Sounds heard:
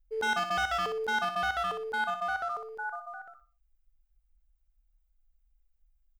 telephone, alarm